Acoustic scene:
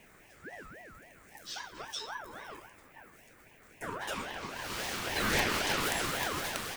elevator